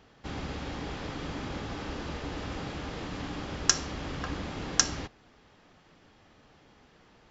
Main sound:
valve